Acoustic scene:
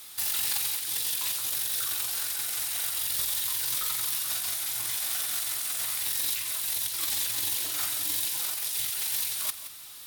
restroom